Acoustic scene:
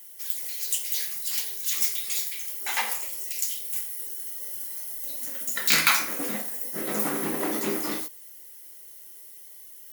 restroom